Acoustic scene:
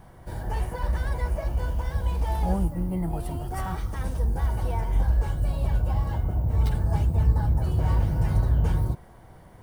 car